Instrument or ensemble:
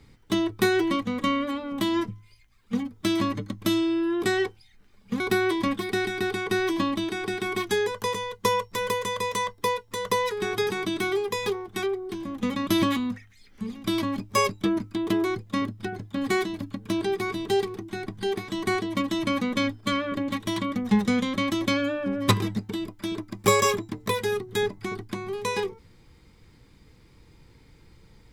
acoustic guitar